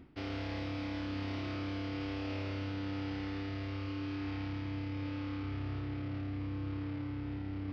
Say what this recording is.
C2 Power Chord Open
Distortion, Melodic